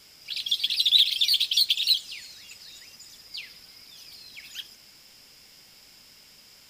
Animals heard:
Black-backed Puffback, Common Bulbul